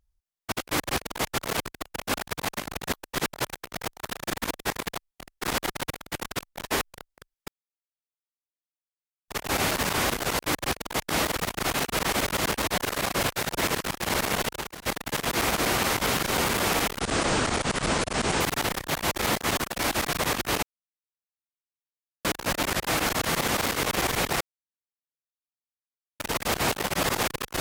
Intermittent radio interference
interference, noise, radio, broadcast, communication, violation